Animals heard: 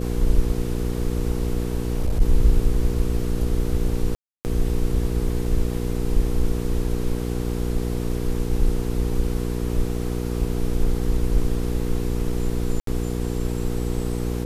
Golden-crowned Kinglet